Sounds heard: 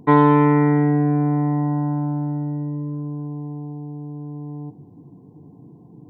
acoustic guitar, guitar, plucked string instrument, musical instrument, music